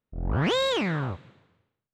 Moon Fauna - 57
Some synthetic animal vocalizations for you. Hop on your pitch bend wheel and make them even stranger. Distort them and freak out your neighbors.
animal, creature, fauna, sfx, sound-effect, synthetic